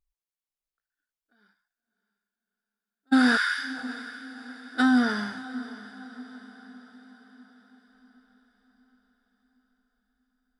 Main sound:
sigh